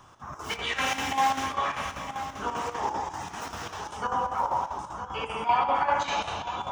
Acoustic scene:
subway station